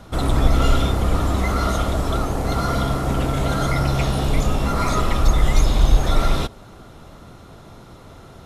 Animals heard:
Canada Goose, Red-winged Blackbird